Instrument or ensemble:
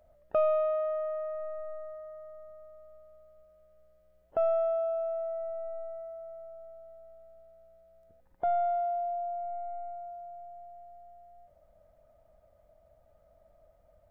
electric guitar